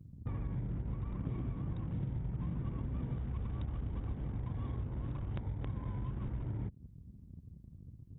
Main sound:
mosquito